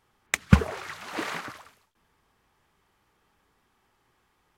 WATRSplsh rock splash 20 TK SASSMKH8020
Throwing various sized rocks into a large lake. Microphones: Sennheiser MKH 8020 in SASS
Recorder: Zaxcom Maxx